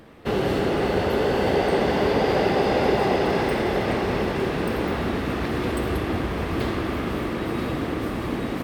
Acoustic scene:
subway station